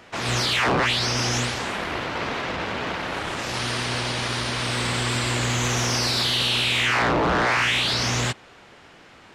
Radio Noise 3
Some various interference and things I received with a shortwave radio.
Interference, Noise, Radio, Radio-Static, Static